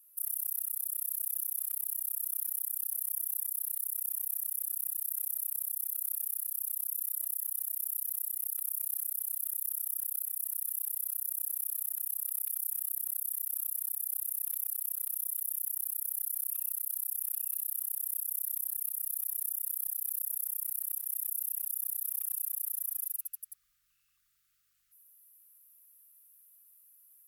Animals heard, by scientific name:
Bradyporus dasypus